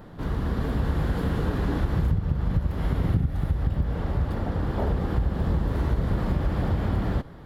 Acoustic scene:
street